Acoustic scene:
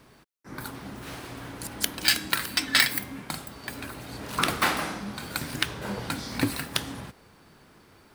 restaurant